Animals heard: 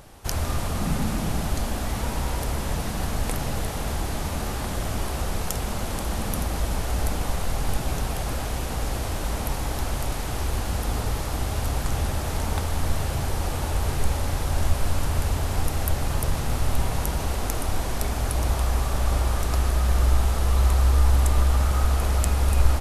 Canada Goose